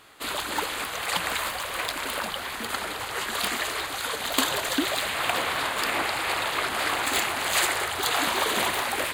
Binaural Waves splashes on rocks at Cap de l'Huerta, Spain
Recording made laying on the rocks, to get head quite close to the water.
This one is closer with more splashes
Recording equipment
Zoom H4n
Soundman OKM binaural mics.
splashes, sea, waves, binaural, nature, water